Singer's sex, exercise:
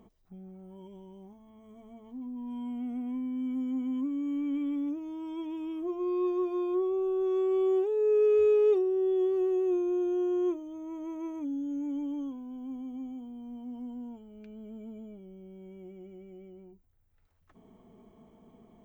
male, scales